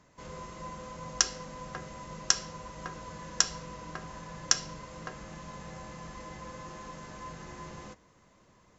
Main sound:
valve